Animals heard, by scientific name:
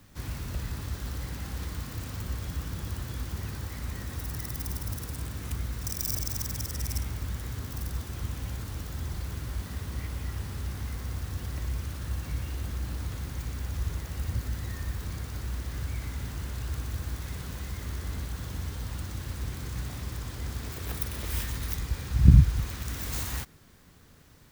Omocestus viridulus